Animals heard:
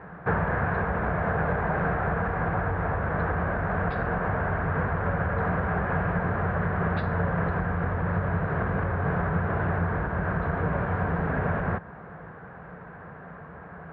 Red-winged Blackbird